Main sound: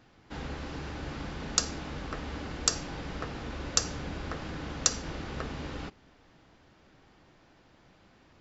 valve